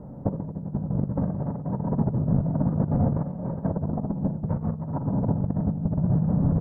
GGB 0313 suspender NE21SE
Contact mic recording of the Golden Gate Bridge in San Francisco, CA, USA at NE suspender cluster 21, SE cable. Recorded February 26, 2011 using a Sony PCM-D50 recorder with Schertler DYN-E-SET wired mic attached to the cable with putty. Near the north tower, sound is dampened and has less cable, more vehicular noise.
bridge, cable, contact, contact-mic, contact-microphone, DYN-E-SET, field-recording, Golden-Gate-Bridge, Marin-County, mic, PCM-D50, San-Francisco, Schertler, Sony, steel, wikiGong